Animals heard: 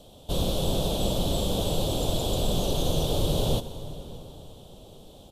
Golden-crowned Kinglet